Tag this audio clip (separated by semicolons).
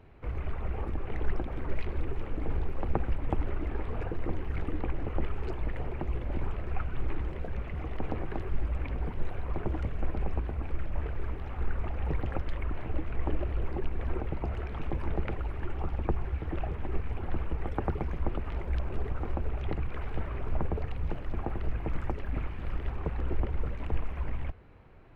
hydrophone-recording; stream; water